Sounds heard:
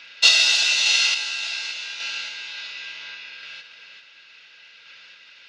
crash cymbal, cymbal, percussion, musical instrument, music